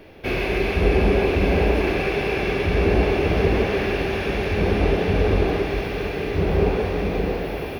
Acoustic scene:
subway station